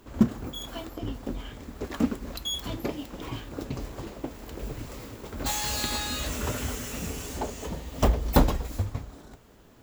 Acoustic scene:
bus